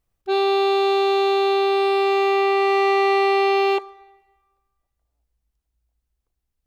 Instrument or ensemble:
accordion